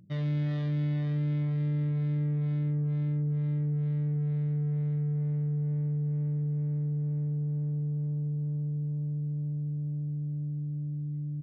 Dist Chr D oct up
D (4th) string open, G (3rd) string, 7th fret. Up strum.
chords, distorted, distorted-guitar, distortion, guitar, guitar-chords, rhythm, rhythm-guitar